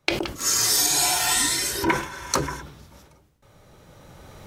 MAC LABS CD TRAY 012
We were so intrigued by the sound that we felt we had to record it. However, the only mics in our collection with enough gain to capture this extremely quiet source were the Lawson L251s with their tube gain stage. Samples 15 and 16, however, were captured with a Josephson C617 and there is a slightly higher noise floor. Preamp in all cases was a Millennia Media HV-3D and all sources were tracked straight to Pro Tools via Frontier Design Group converters. CD deck 'played' by Zach Greenhorn, recorded by Brady Leduc.